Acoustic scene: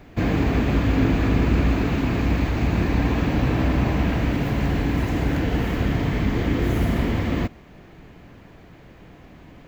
street